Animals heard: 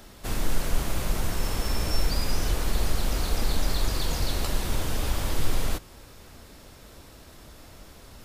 Black-throated Green Warbler, Ovenbird